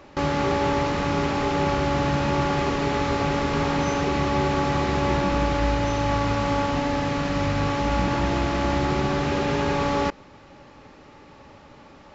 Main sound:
fan